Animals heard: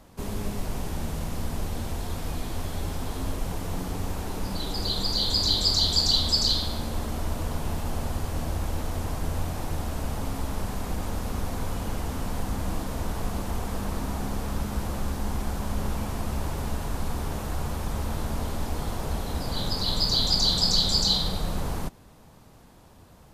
Ovenbird